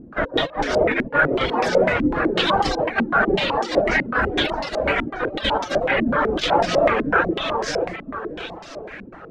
b and m crowd
I recorded some local bands at someones house, this is the crowd after the last band played. Recorded with AT4021 mics in XY into a modified Marantz PMD661.
crowd, people, field-recording, inside, ambient, indoors